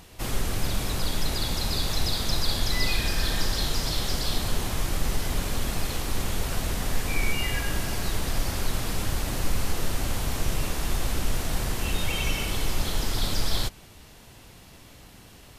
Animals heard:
Ovenbird, Wood Thrush